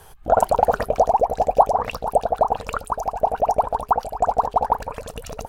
water bubbles
Blowing through a straw to create bubbles in a plastic container filled with water